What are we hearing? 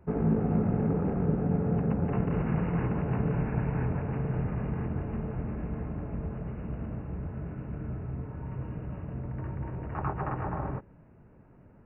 slow dark granulated drone sound with lots of delay and reverb, more low tones
dark, drone, menacing, spooky